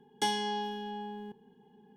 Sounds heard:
guitar, plucked string instrument, musical instrument, music